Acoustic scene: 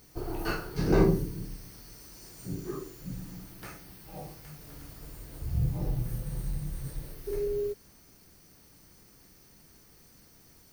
elevator